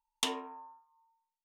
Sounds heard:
snare drum, drum, percussion, musical instrument, music